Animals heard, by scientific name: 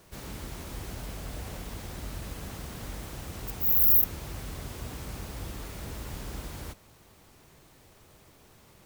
Poecilimon sanctipauli